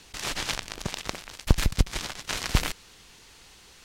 The stylus hitting the surface of a record, and then fitting into the groove.